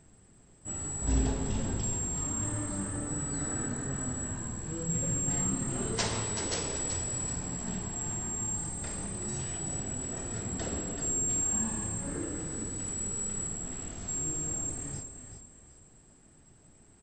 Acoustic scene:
cafe